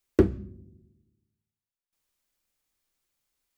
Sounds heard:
bowed string instrument, musical instrument, music